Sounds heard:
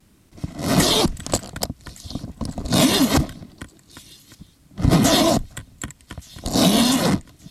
zipper (clothing), domestic sounds and home sounds